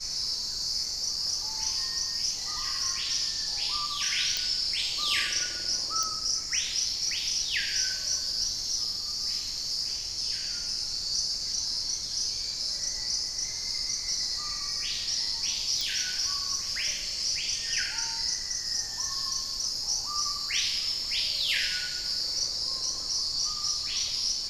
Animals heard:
Black-faced Antthrush, Dusky-capped Greenlet, Hauxwell's Thrush, Plumbeous Pigeon, Purple-throated Fruitcrow, Screaming Piha, Thrush-like Wren, Wing-barred Piprites